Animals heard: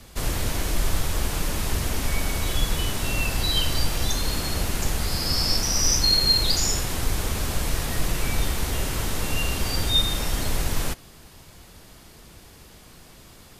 Black-throated Green Warbler, Hermit Thrush